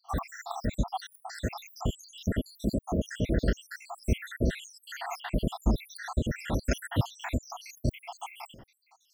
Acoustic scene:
street